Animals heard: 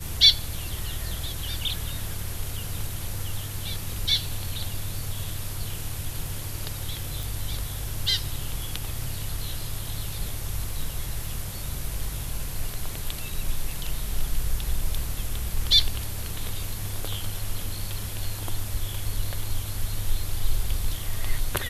Eurasian Skylark, Hawaii Amakihi